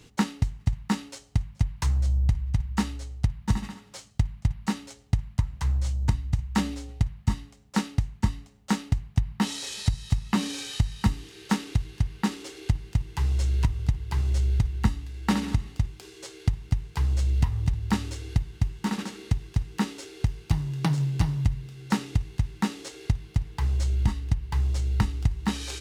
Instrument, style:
drum kit, latin